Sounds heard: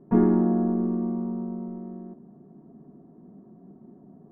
piano, keyboard (musical), musical instrument, music